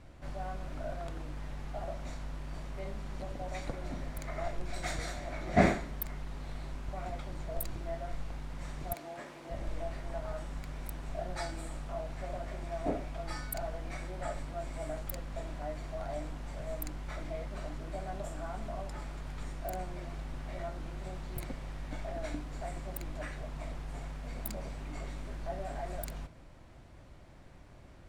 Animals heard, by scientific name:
Leptophyes laticauda